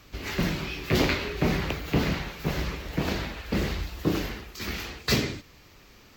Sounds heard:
footsteps